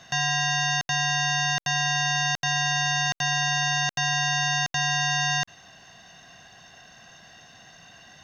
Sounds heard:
alarm